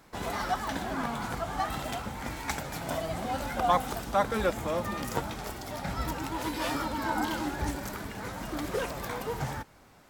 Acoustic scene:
park